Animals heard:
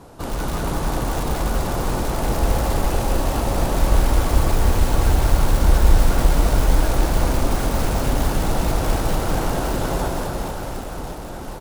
Canada Goose